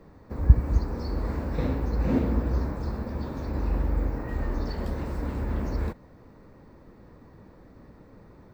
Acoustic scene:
residential area